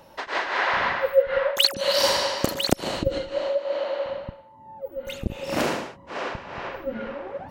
starObject Resosnork
Careless asteroid whispers in the dark (of space).
abstract, sound-effect, sci-fi, sound-design, fx, effect, space, sfx, resonant, atonal, experimental, synth